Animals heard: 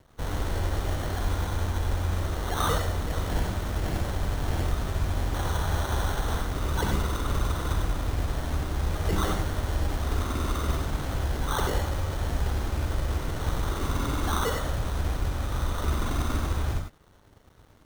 Downy Woodpecker, Great Crested Flycatcher, Yellow-throated Vireo